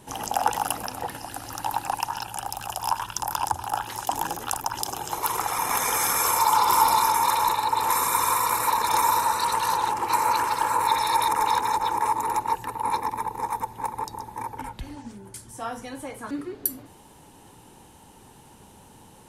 Coffee Maker
A keurig coffee-maker dispenses an 8 oz cup of steaming coffee into a ceramic mug.